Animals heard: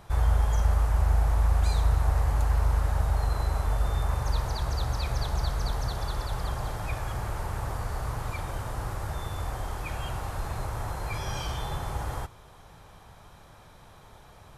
Black-capped Chickadee, Blue Jay, Gray Catbird, Swamp Sparrow